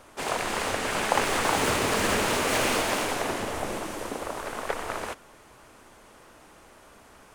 waves pebble beach frothy close2
waves pebble beach frothy close
close, frothy, pebble, waves